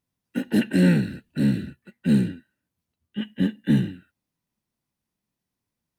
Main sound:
throat clearing